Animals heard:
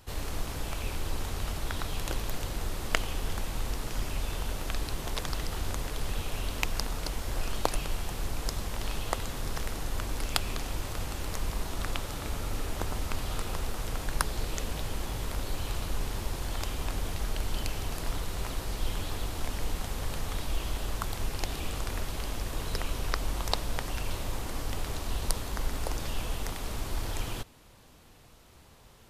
Red-eyed Vireo